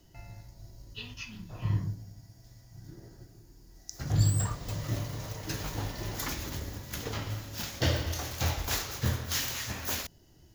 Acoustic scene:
elevator